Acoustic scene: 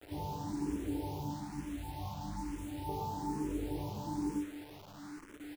residential area